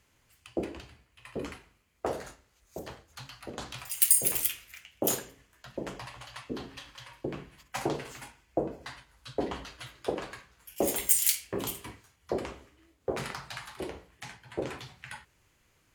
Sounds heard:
footsteps, keyboard typing, keychain